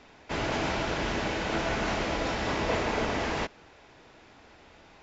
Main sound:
fan